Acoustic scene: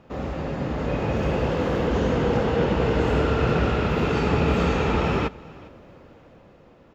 subway station